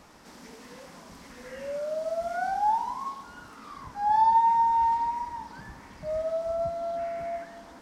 lar gibbon01
A female Lar Gibbon calling. Recorded with a Zoom H2.
gibbon, field-recording, primates